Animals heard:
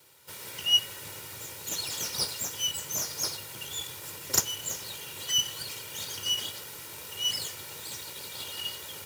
Red-faced Crombec, Speckled Mousebird, White-browed Robin-Chat